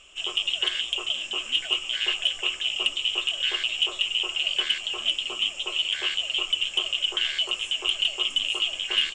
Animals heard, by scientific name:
Boana bischoffi, Boana faber, Leptodactylus latrans, Physalaemus cuvieri, Scinax perereca